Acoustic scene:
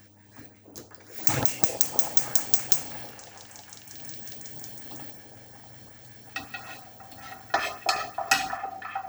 kitchen